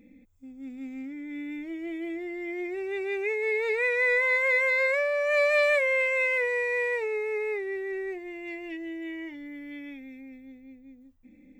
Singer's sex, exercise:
male, scales